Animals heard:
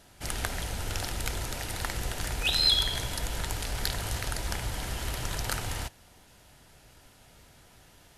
Wood Thrush